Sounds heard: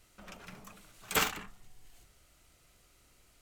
mechanisms